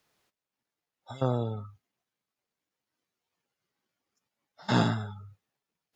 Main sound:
sigh